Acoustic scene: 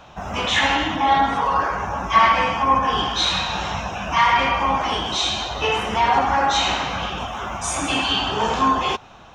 subway station